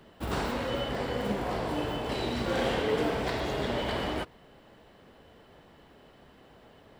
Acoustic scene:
subway station